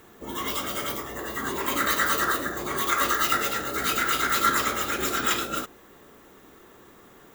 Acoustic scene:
restroom